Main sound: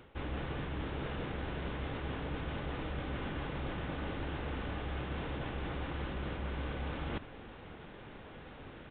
fan